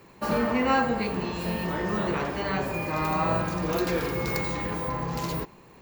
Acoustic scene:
cafe